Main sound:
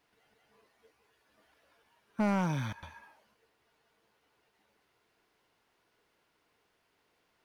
sigh